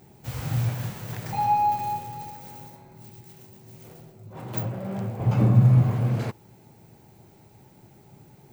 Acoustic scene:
elevator